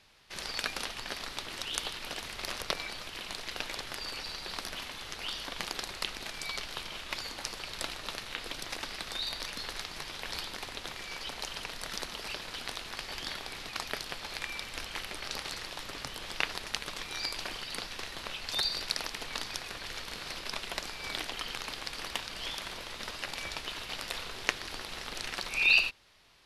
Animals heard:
Apapane, Iiwi, Omao